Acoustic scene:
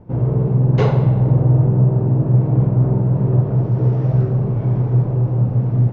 elevator